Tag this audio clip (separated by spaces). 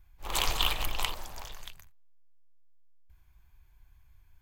bathroom cloth fabric onto poured